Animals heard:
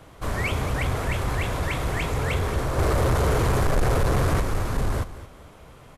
Northern Cardinal